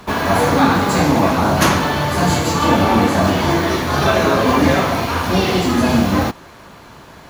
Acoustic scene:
crowded indoor